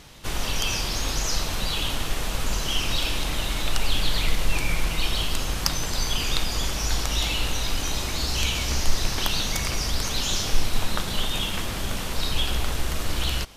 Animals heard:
Black-capped Chickadee, Black-throated Blue Warbler, Chestnut-sided Warbler, Indigo Bunting, Red-eyed Vireo, Rose-breasted Grosbeak